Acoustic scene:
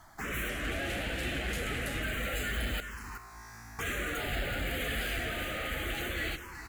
crowded indoor